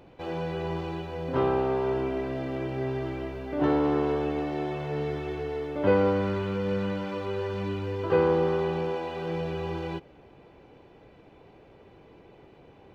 Piano/Strings Chord Progression
Original, Song, Music, Sample, Piano